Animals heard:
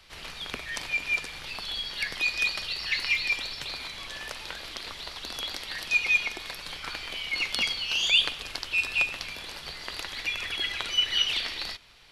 Hawaii Amakihi, Hawaii Elepaio, Iiwi